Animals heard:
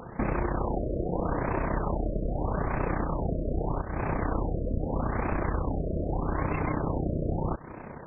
Rufous-capped Warbler